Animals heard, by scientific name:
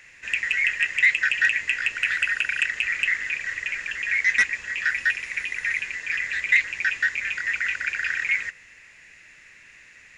Boana bischoffi, Sphaenorhynchus surdus